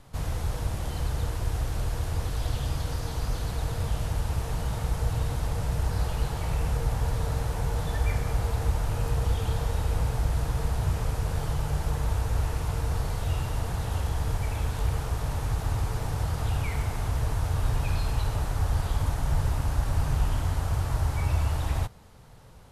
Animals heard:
Gray Catbird